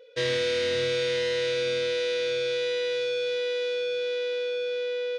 Dist Chr Bmj 2strs 12th up
Fretted 12th fret on the B (2nd) string and the 11th fret on the E (1st) string. Up strum.
chords, distorted, distorted-guitar, distortion, guitar, guitar-chords, lead, lead-guitar